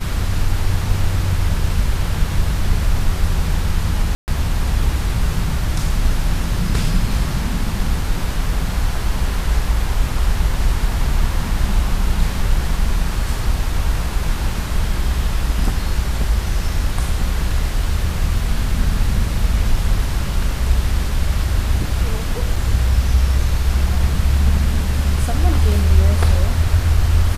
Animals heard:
Hermit Thrush